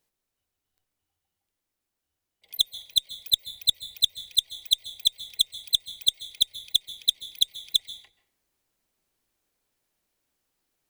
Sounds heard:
mechanisms